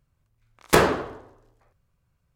zip lock bag popping
poping, bag